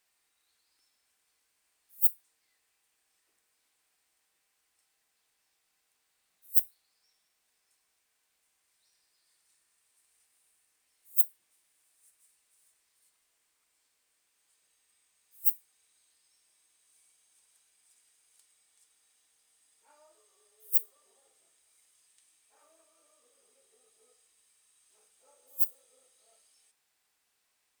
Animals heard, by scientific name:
Poecilimon affinis